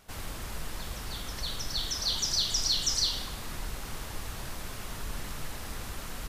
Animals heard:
Ovenbird